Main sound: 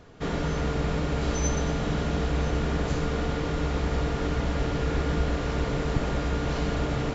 fan